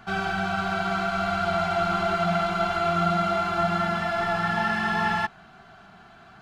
voice melody
angels, choir, dead, evil, jupiter, mars, mekur, Melody, mysterious, planet, sadness, saturn, space, synth, uranus, venus, voice